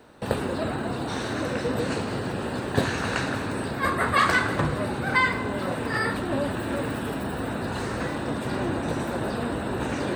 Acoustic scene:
park